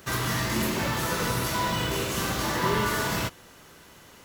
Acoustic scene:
cafe